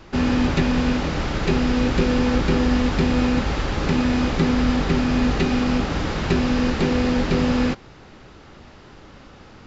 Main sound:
slide rail